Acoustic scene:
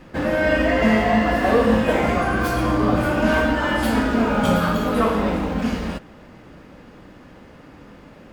cafe